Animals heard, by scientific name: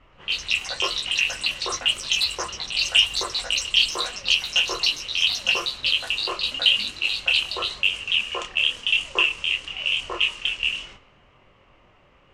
Boana bischoffi, Boana faber, Physalaemus cuvieri, Sphaenorhynchus surdus